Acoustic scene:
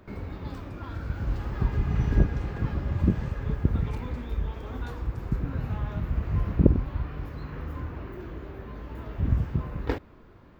residential area